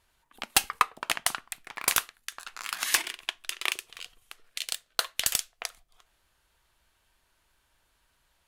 beer can destroy
beer can crumpling. Recorded with zoom h4n internal mic
beer, can, destroy, garbage, rubbish